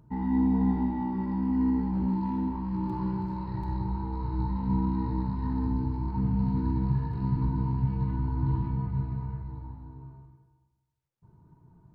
An om element for ambient meditative mixes, etc
monks, chant, ohm, om, meditative, spiritual, meditation, throat